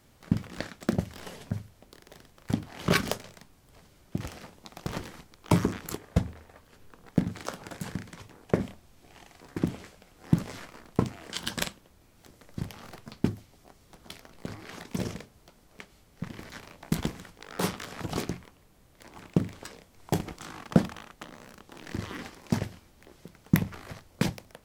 concrete 18b trekkingboots shuffle
Shuffling on concrete: trekking boots. Recorded with a ZOOM H2 in a basement of a house, normalized with Audacity.